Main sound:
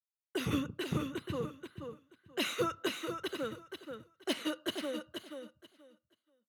cough